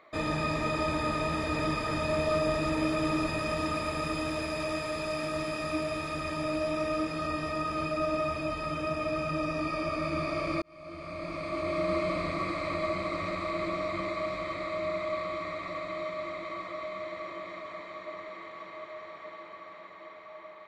demons-and-angels
Created using Ohmicide feedback generation and ValhallaShimmer reverb